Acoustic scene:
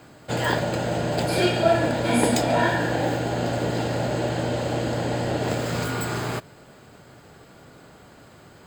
subway